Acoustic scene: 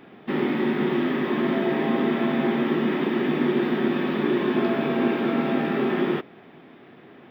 subway